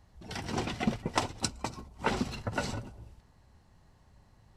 Falling logs 03
Falling logs in a woodshed
Recorded with digital recorder and processed with Audacity